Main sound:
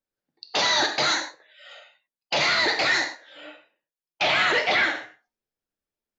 cough